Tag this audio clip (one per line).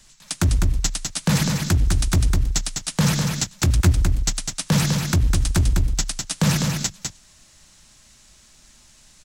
Adlib
PC
C64
fresh
funky
MOD
beefy
drums